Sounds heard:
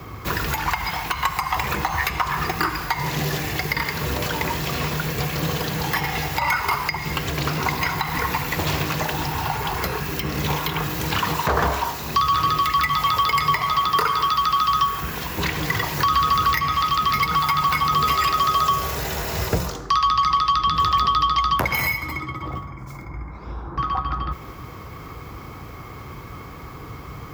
cutlery dishes, phone ringing, running water